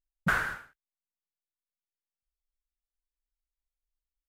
Menu Move 1
A retro video game menu sound effect. Played when the player moves between selections.
sound, effect, nintendo, menu